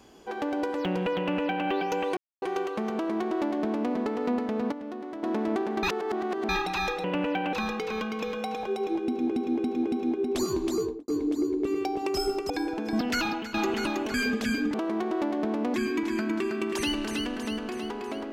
1 minute 06 second reel from my track “The Clock Sleeps” from my album Mechanisms 2. This reel has 4 splices.